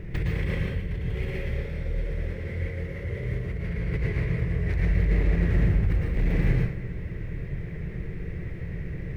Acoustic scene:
residential area